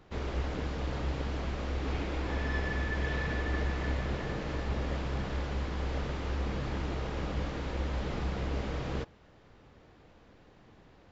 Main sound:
fan